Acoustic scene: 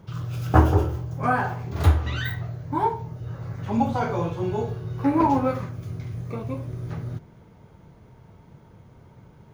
restroom